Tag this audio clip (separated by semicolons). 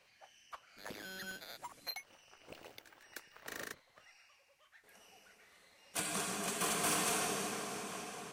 blog; presentation; soundboard; report